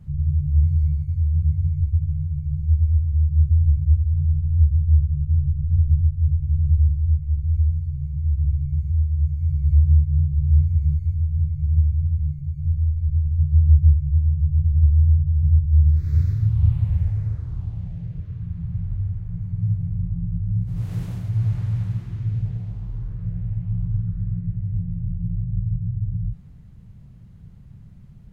Kolag System in IG date 248/6/3048. Due to an issue with gravity regulator GR07, we had to land on the third closest planet, which, upon assessment, was found to be the least hazardous in the closest 11 candidates. With some luck we managed to approach the surface far away from an area where we observed interesting greenish atmospheric explosive phenomena, very different from normal electric discharges. The scientific team determined that these are also the source of repetitive rumble sounds that, due to the reflectivity of atmospheric layers with higher than average density, become the ominous echoes that can be heard in the attached field recording. Some oxygen makes the gases breathable with AOF9 filters. Ship repair has begun. The sounds can be nice to hear for a while but it is certain that they would have an impact on the team's psychological integrity in the long run so all human resources are temporarily allocated to repairs as we're eager to return to our journey.
In faith,